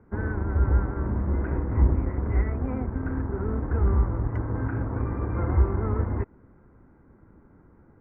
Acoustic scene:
car